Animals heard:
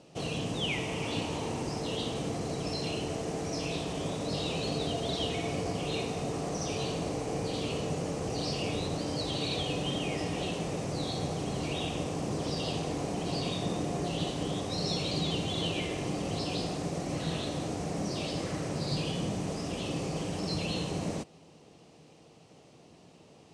Red-eyed Vireo, Veery